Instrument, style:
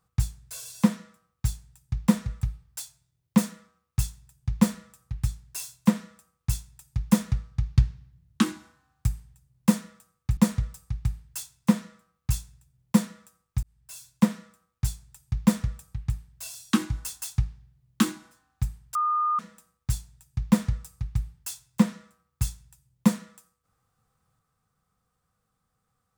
drum kit, funk